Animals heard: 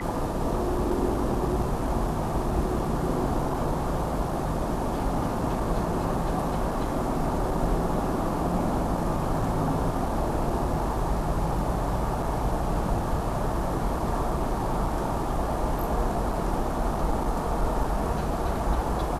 Red-bellied Woodpecker